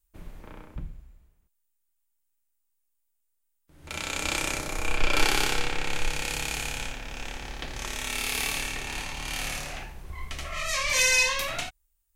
Creaking Door.
If you enjoyed the sound, please STAR, COMMENT, SPREAD THE WORD!🗣 It really helps!